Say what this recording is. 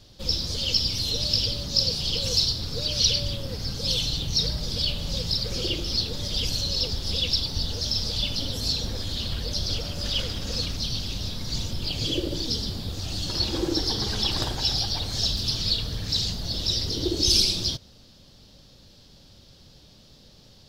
bird ambiance 3
field recording with lots of birds @ a village in Spain.
3rd recording in a group of seven.